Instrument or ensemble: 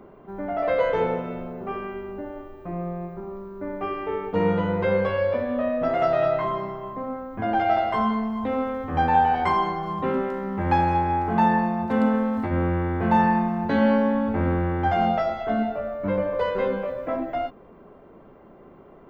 solo piano